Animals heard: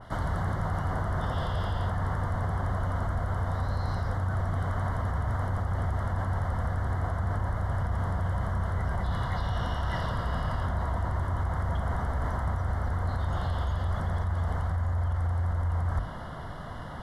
Red-winged Blackbird, Warbling Vireo